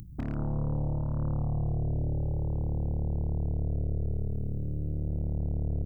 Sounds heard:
bass guitar, guitar, plucked string instrument, musical instrument, music